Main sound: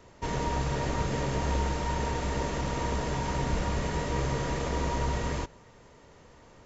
fan